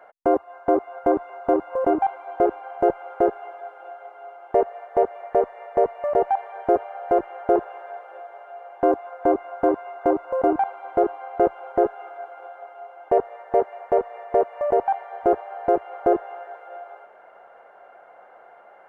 112bpm Catchy Reverb Synth Loop
A little wet synth riff I found in my loops folder. Has a bit of swing to it, loops. Made in Logic. Chords/melody part.
ambient, bounce, chord, chords, club, dance, delay, drop, echo, edm, effect, electro, electronic, fx, house, keyboard, keys, loop, melodic, melody, minimal, progression, reverb, reverby, synth, techno, trance